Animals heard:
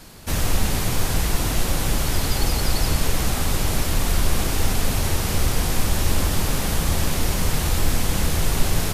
Yellow-rumped Warbler